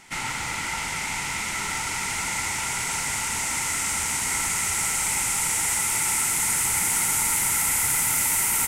Dance Sweep (135bpm)
Just a simple rising frequency sweep made with Ableton's Operator with some added phasing.
Dance, Effect, FX, Sweep, Trance